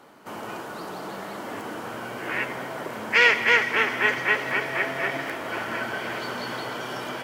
Mallards at the bay.
recorded from the beach with an omnidirectional microphone(Line audios OM1) in mono
with Zoom F4. Has cut away some spaces between the ladders.
bird, birds, F4, field-recording, Line-audio, mallard, mallards, nature, om1, seaside, zoom